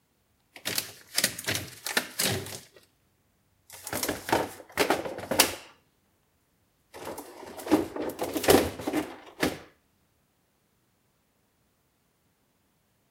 Various sounds with a fridge and a freezer.